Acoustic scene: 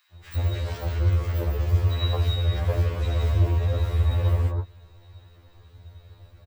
subway station